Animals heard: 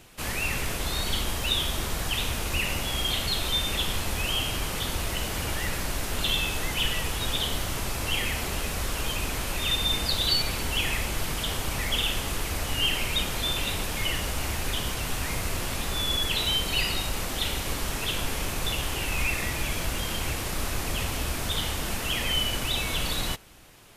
American Robin, Hermit Thrush